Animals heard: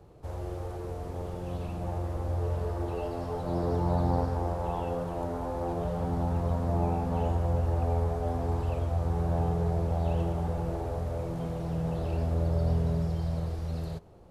Common Yellowthroat, Ovenbird, Red-eyed Vireo